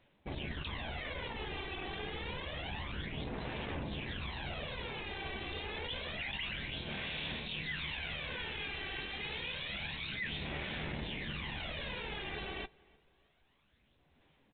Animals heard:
Common Bulbul